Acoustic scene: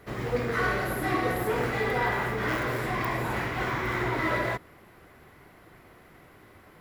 crowded indoor